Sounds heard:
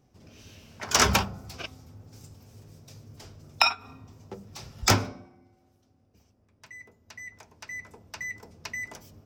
cutlery dishes, microwave